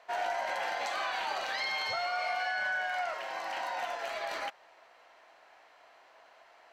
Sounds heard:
applause, crowd, cheering, human group actions